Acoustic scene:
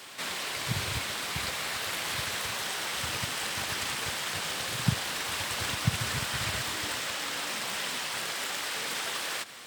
park